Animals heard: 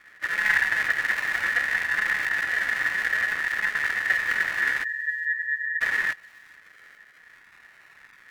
Black-capped Chickadee